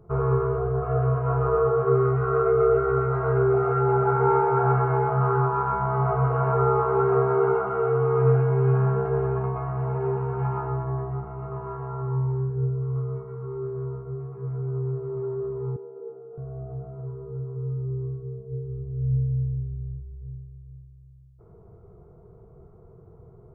kaivo texabstrdrone
like a metallic cello or detuned guitar played with a slider
ambient, artificial, drone, space